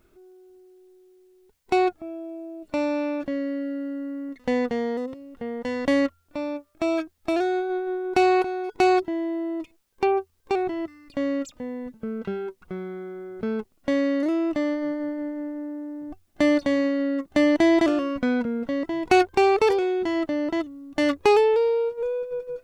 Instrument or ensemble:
acoustic guitar